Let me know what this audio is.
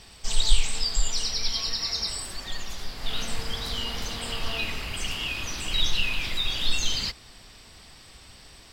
Field-recording of nature in Austria. My first recording done with a "Zoom recorder". Hope you enjoy.